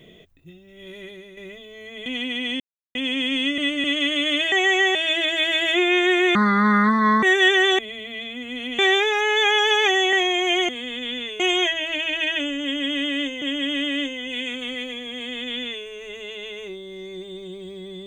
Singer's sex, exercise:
male, scales